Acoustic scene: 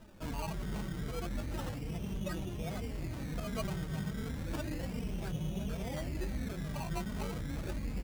car